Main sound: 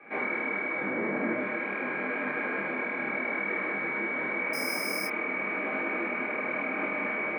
pump